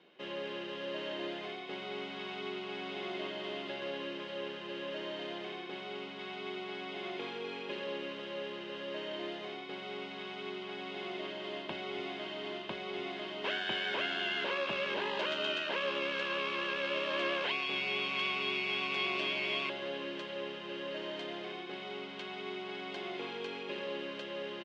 digital romance loop
"I tried to make a love song, and this came out instead." Created in LMMS. hi hat, kicker, cheap loop to repeat.
kicker, digital, dance, hip, hard, kick, beat, hop, drum, processed, bass, cool, loop